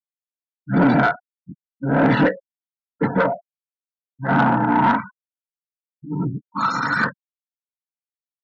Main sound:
throat clearing